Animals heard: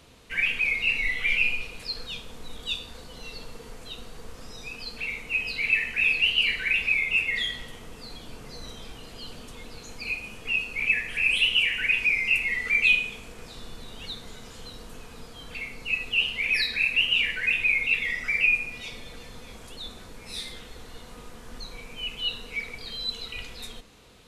Apapane, Hawaii Amakihi, Red-billed Leiothrix